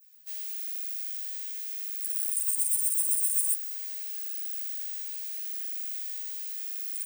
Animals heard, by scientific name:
Parnassiana gionica